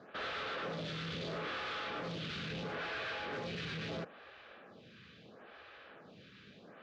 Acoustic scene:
restroom